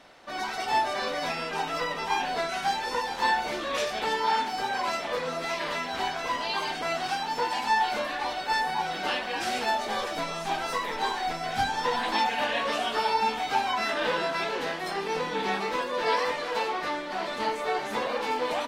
IRISH PUB the cobblestone
recording of ambience in Dublin pub the cobblestone, with traditional irish music
music, pub, tradition